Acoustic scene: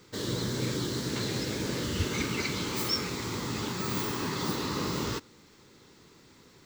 park